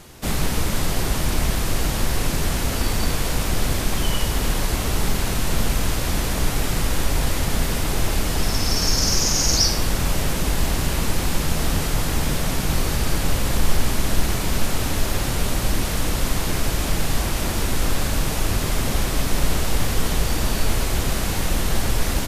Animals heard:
Black-throated Green Warbler, Hermit Thrush, Northern Parula